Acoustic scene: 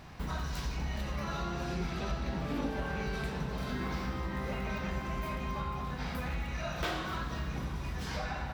restaurant